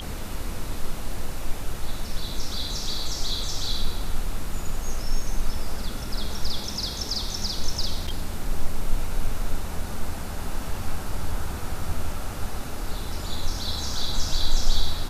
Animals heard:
Brown Creeper, Ovenbird